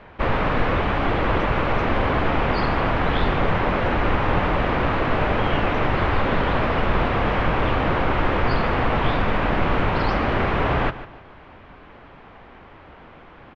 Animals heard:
Dusky Flycatcher